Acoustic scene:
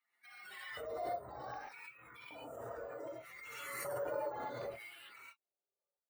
car